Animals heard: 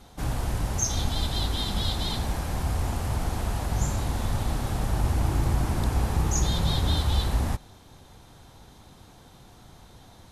Black-capped Chickadee